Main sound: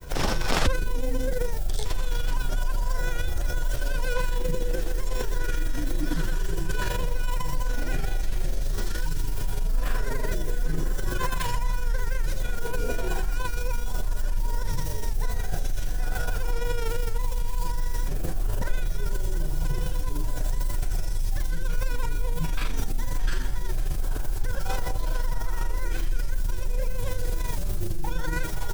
mosquito